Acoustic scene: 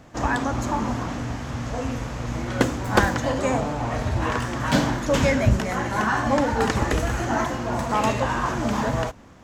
restaurant